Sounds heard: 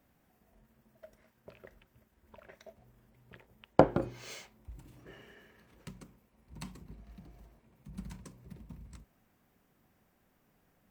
cutlery dishes, keyboard typing